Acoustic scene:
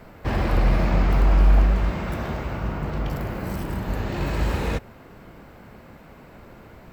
street